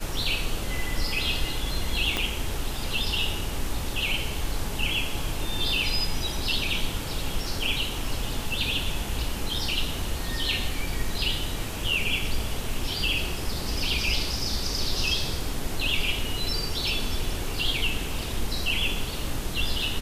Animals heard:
Hermit Thrush, Ovenbird, Red-eyed Vireo